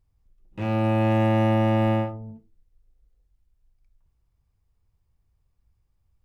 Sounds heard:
bowed string instrument, musical instrument, music